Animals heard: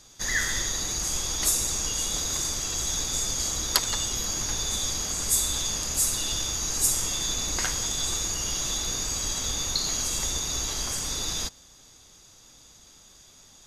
Buff-throated Woodcreeper